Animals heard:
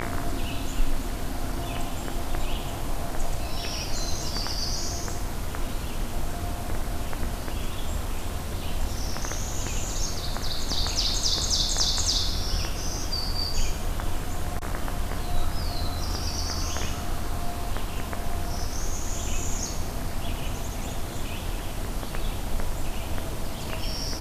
Black-throated Blue Warbler, Black-throated Green Warbler, Northern Parula, Ovenbird, Red-eyed Vireo